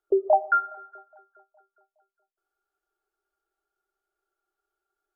App Ui Sound
GUI, interface, mobile